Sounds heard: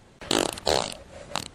fart